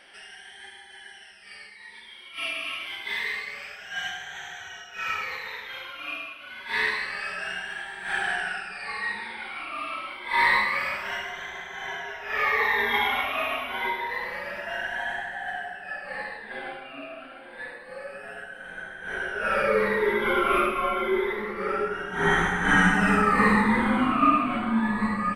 Roars of digital decay
Had some fun with a two water sounds from Korg M1, applied a lot of effects on to it, and this is the result.
digital, halloween, horror, noise, roar, scary, thriller